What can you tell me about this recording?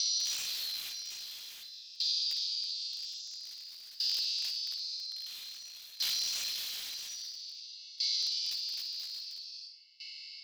Sunrise recording made by Genevieve Rudd in Gorleston, May 2020.